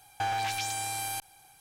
Glitch sounds made with a CD4040 chip.
sound-effect, one-shot, Computer